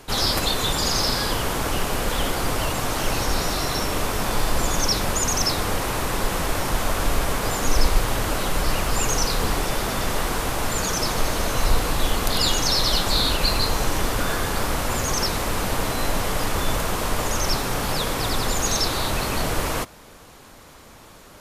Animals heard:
Fox Sparrow, MacGillivray's Warbler, Mountain Chickadee, Mountain Quail, Western Tanager